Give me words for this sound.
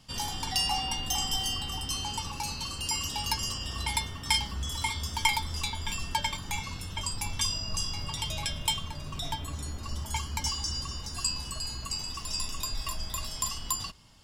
Flock of Sheep -Nov. 2011- Recorded with Zoom H2
bellbleat, countryside, environmental-sounds, Farm, field-recording, Flock, Lamb, Sheep, Switzerland